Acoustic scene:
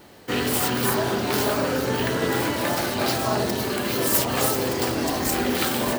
crowded indoor